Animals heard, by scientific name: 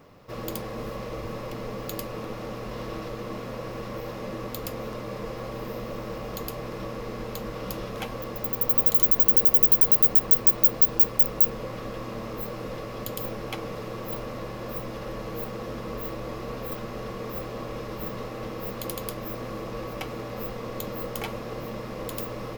Isophya rectipennis